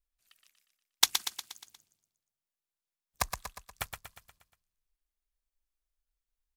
fish slap ground or snow writhing wet
fish, wet, ground, flop, snow